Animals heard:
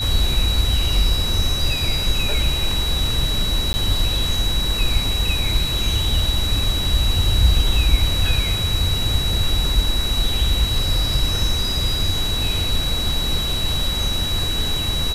Black-throated Green Warbler, Blue-headed Vireo, Eastern Wood pewee, Tufted Titmouse